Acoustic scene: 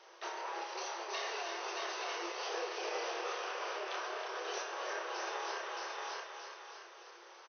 restaurant